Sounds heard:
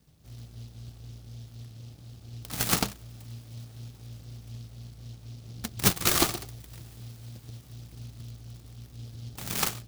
splash and splatter, liquid